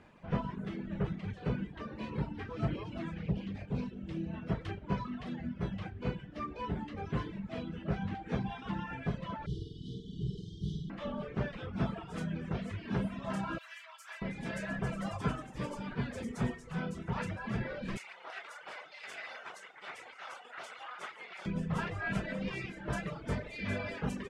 indian band playing at Montparnasse metro station
Sample recorded with ZOOM H4 at night on Montparnasse metro station in Paris.